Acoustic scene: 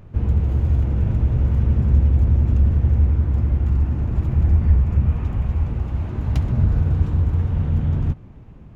car